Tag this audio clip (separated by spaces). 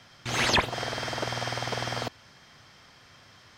sweep shortwave